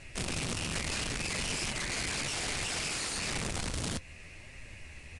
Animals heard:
Hawaii Akepa, Red-billed Leiothrix